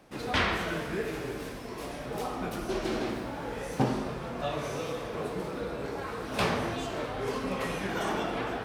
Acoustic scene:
cafe